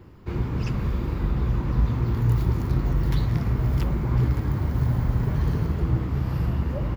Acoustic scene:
park